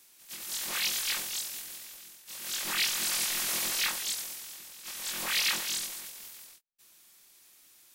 corto circuito
Arcade, circuito, Commodore, Corto, Lo-Fi, Robot, Speech